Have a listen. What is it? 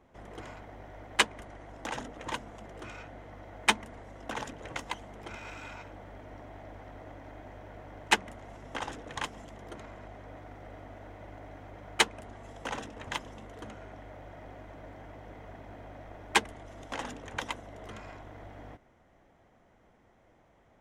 A slideprojector. Working sound. Next frame. Focusing. Turning on and off sound at the end of the file.
turn, slide-projector, off, focusing, slideprojector, working